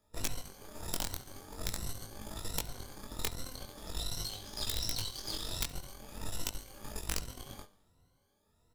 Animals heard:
Ovenbird, Red-eyed Vireo, Scarlet Tanager